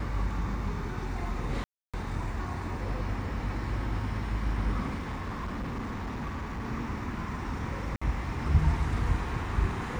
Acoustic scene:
street